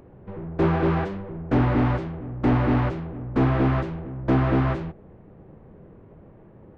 trance coder 7 Bangbang 130
A little more upbeat than the melodic one.
95, trance, techno, bpm